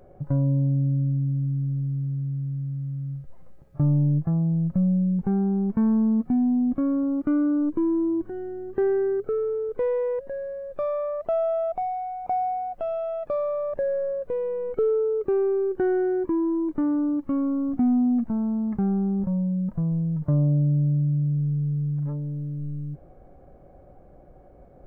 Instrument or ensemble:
electric guitar